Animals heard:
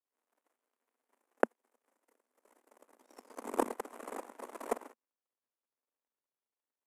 Hawaii Amakihi